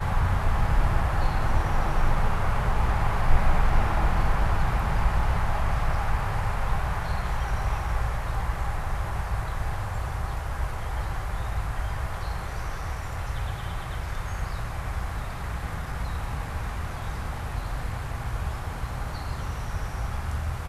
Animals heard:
Eastern Towhee, Gray Catbird, Song Sparrow